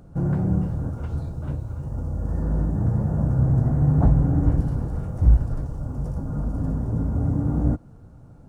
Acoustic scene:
bus